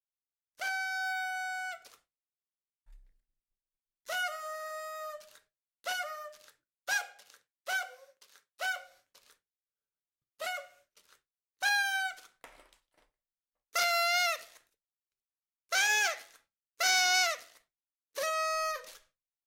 spanish party noisemaker
A whistle made of paper that unrolls when you blow and then it rolls back in. It is used in parties. In Spain we call it "matasuegras" (literally, "mother-in-law killing device"). Recorded with a RODE NT-USB
blower, party